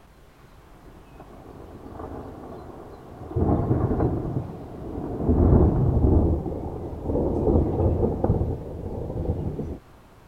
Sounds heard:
thunder, thunderstorm